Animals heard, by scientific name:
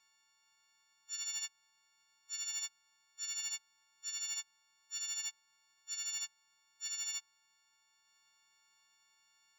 Platycleis intermedia